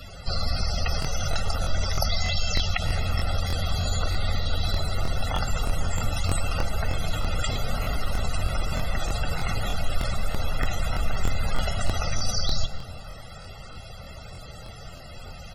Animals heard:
Black-throated Blue Warbler, Blackburnian Warbler, Cedar Waxwing, Chestnut-sided Warbler, Eastern Wood pewee, Wood Thrush